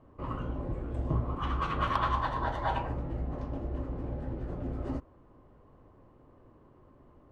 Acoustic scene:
restroom